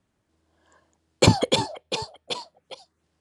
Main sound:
cough